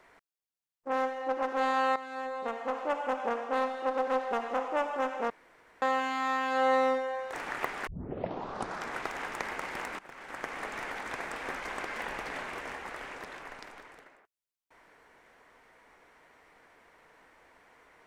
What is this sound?
20100128.fanfare.and.applause
This sample mix was made as an accompaniment for a sculpture entitled 'The Artist', by Curro Gonzalez, exhibited at Centro Andaluz de Arte Contemporaneo (Seville, Spain)
fanfare, mix, trumpet, welcoming